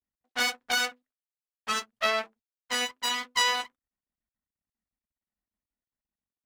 Modern Roots Reggae 14 090 Bmin A Samples